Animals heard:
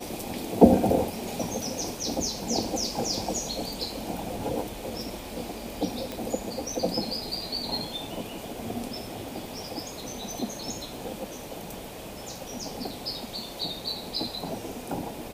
Brown Woodland-Warbler